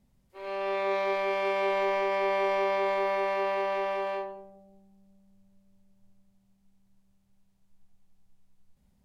violin arco vib G2
violin arco vibrato
violin, vibrato, arco